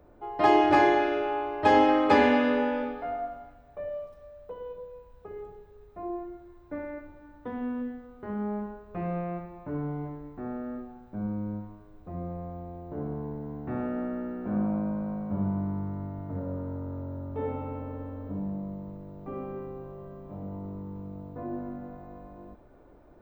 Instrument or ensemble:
solo piano